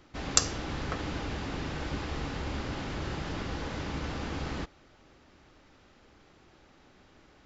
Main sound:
valve